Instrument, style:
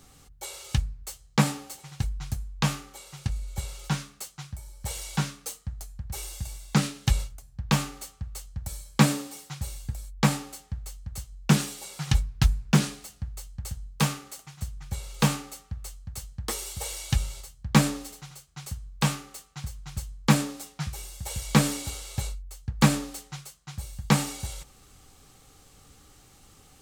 drum kit, rock